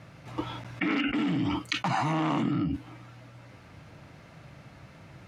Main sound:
throat clearing